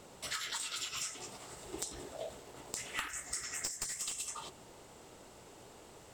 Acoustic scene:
restroom